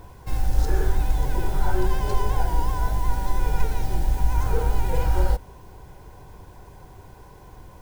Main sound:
mosquito